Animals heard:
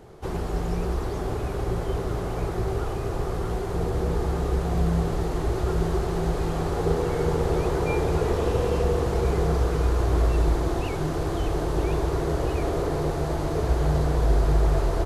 American Robin, Red-winged Blackbird